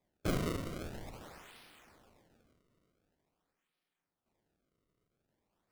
Punchy snareclap
A punchy, heavily processed snareclap with reverb.
snareclap, snare